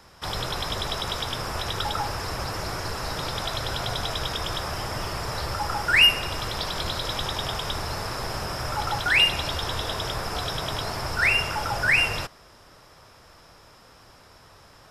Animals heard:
Slate-colored Boubou